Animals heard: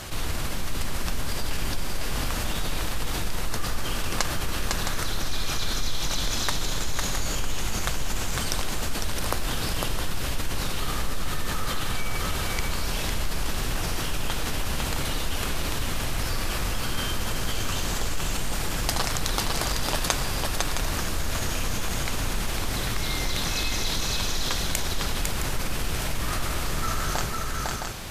American Crow, Black-throated Green Warbler, Blackburnian Warbler, Hermit Thrush, Northern Parula, Ovenbird, Red-eyed Vireo